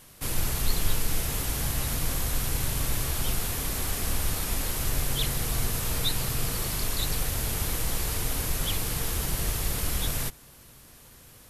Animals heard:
Eurasian Skylark, House Finch